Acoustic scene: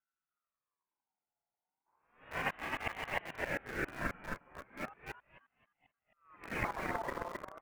kitchen